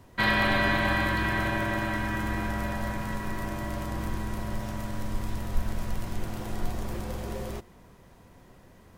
K Custom cymbal crash kevinsticks
K Custom Zildjian crash, a few hits with stick and mallet
crash, hit, percussion